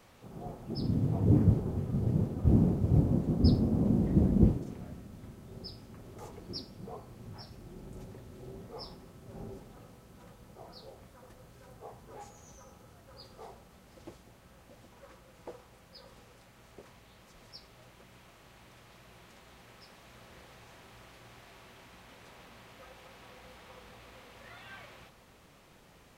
Stereo recording of a thunderstorm as it moved through. Includes thunder, rain, birds, dogs, kids. Some of the peek sounds are clipped. Good dynamic range.